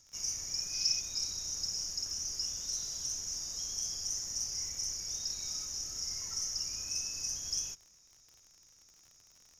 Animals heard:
Barred Forest-Falcon, Dusky-capped Flycatcher, Dusky-capped Greenlet, Hauxwell's Thrush, Piratic Flycatcher, Undulated Tinamou